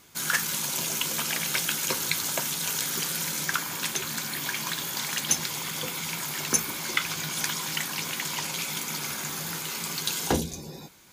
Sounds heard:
running water, toilet flushing